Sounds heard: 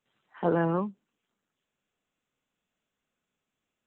human voice